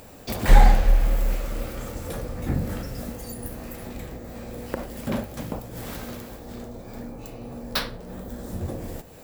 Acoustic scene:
elevator